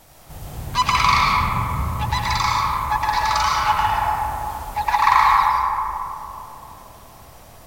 Kurki, ylilento / Crane, two cranes fly above crying, some small birds in the bg
Kaksi kurkea ääntelee lentäessään yli. Lopussa kuuluu myös pikkulintuja.
Paikka/Place: Kanada / Canada / Baker Lake
Aika/Date: 18.06.1986
Bird, Birds, Crane, Field-Recording, Finnish-Broadcasting-Company, Flypast, Kurjet, Kurki, Lento, Linnut, Nature, Soundfx, Tehosteet, Yle, Yleisradio